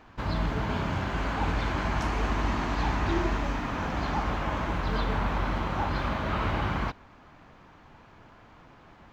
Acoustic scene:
park